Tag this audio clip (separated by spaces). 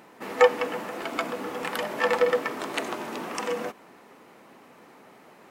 effect field-recording fx processed raindrops wet